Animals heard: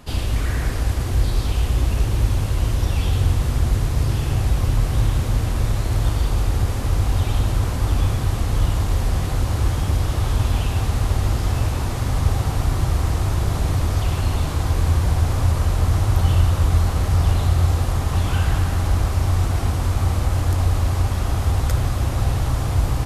Ovenbird, Red-bellied Woodpecker, Red-eyed Vireo